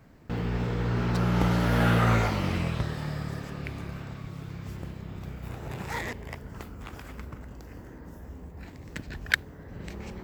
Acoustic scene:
street